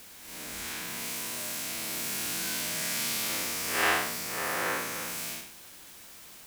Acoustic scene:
restroom